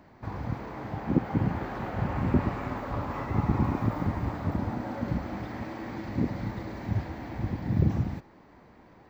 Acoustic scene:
street